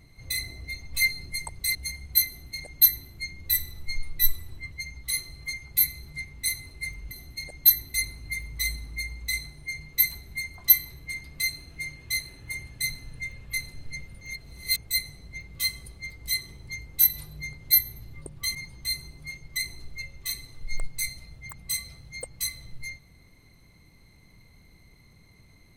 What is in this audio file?
Sonido de robot viejo y destartalado andando.
Solo para carcaza, no motor.
24-48